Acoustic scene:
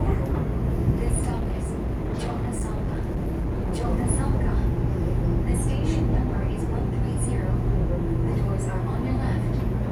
subway